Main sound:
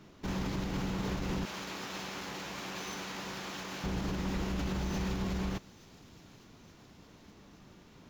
pump